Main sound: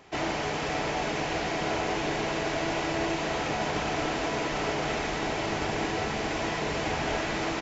fan